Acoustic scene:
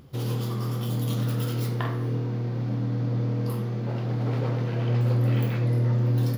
restroom